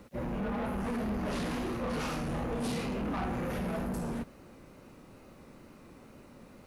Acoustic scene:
cafe